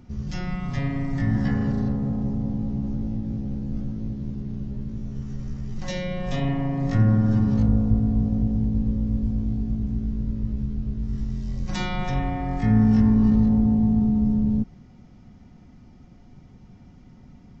Guitar drone
artificial, drone, guitar, multisample, string